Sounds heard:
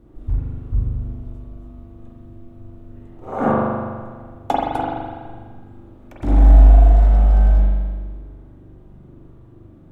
coffee machine, cutlery dishes, footsteps